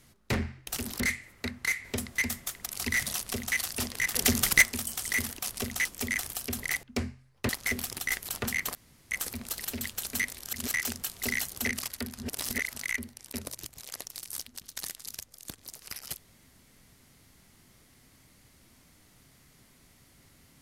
TCR soundscape MFR cyrielle-tadeg
French students from La Roche des Gr&es; school, Messac used MySounds to create this composition.